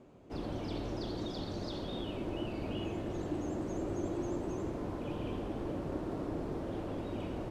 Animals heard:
Black-and-white Warbler, Ovenbird, Red-eyed Vireo, Veery